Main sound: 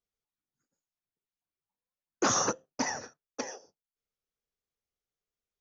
cough